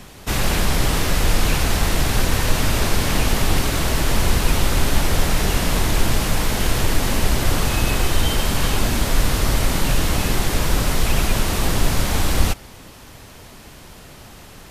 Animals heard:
Hermit Thrush